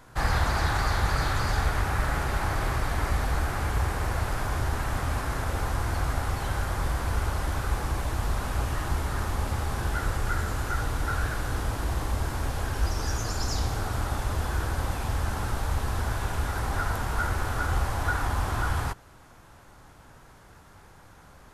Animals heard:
American Crow, Chestnut-sided Warbler, Ovenbird